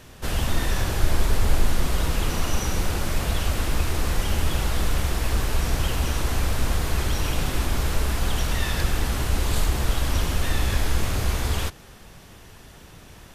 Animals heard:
Blue Jay, Red-eyed Vireo